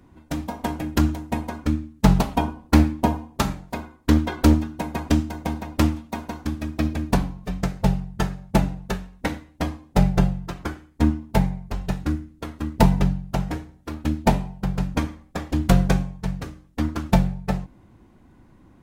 TwoDrumImprov 1 Jan 2019 Multitrack PitchChanges
Two djembes played by myself improvisationally. Sound has been modified by myself.
drum, djembe, beat, rhythm, pattern